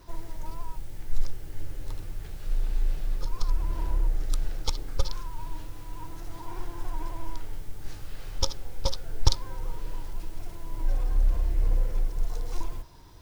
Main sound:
mosquito